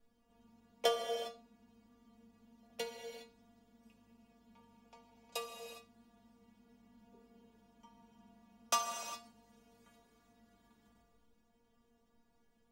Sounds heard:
footsteps, light switch